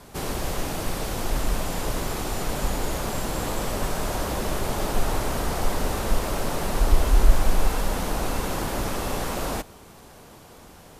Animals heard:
Golden-crowned Kinglet, Red-breasted Nuthatch